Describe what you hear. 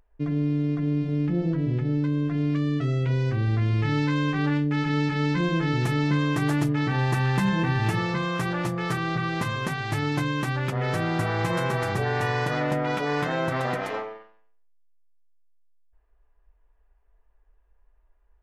The Run - Music
And it's pretty catchy!
catchy, fast, groovy, instrumental, music, short, sporadic